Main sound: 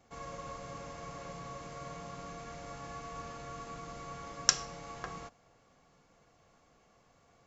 valve